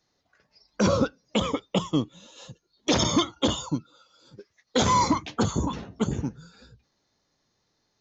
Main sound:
cough